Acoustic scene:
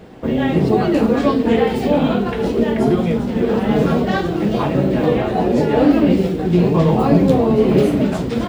crowded indoor